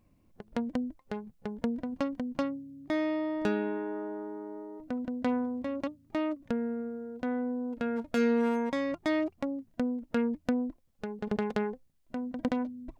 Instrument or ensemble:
acoustic guitar